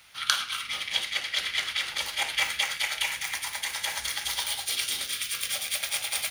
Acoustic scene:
restroom